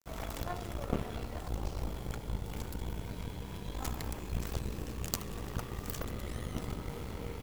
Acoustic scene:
subway station